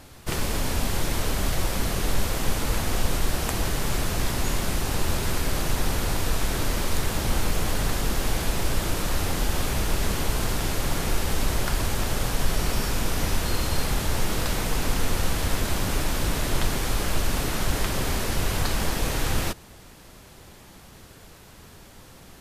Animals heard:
Black-throated Green Warbler